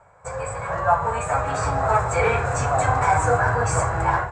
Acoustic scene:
subway